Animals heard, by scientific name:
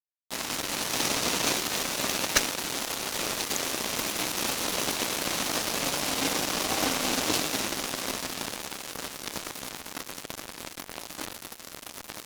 Tettigonia viridissima